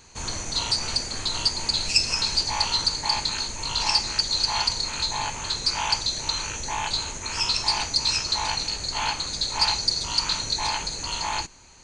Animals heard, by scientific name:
Dendropsophus minutus, Dendropsophus nanus, Scinax fuscovarius